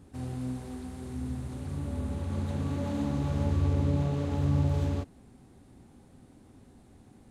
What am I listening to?
relaxation music #53
Relaxation Music for multiple purposes created by using a synthesizer and recorded with Magix studio. Edited with Audacity.
Friendly reminder: This sound IS attributional. If you don't know what that means you should check the link under the download button.
(Created for a request)
I used sounds that aren't mine: